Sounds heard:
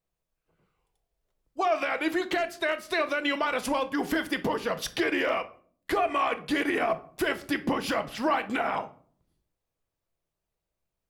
yell, shout, human voice